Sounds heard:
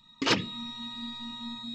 printer, mechanisms